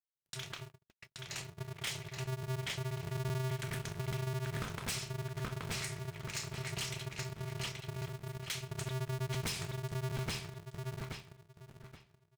Dismantling scaffolding
building, construction, Dismantling, drilling, scaffolding, work